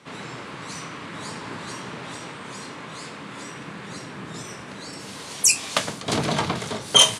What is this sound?
Opening and closing a window at home. You can hear birds and cars passing when opened